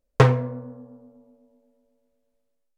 Timbales Low (Hembra)
One shot sample of my LP Matador Timbales.
Hit on the low drum (Hembra)